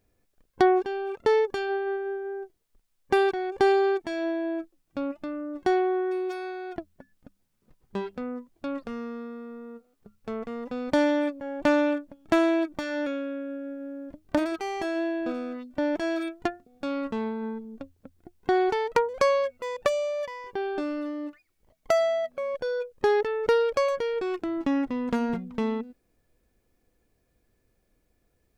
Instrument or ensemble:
acoustic guitar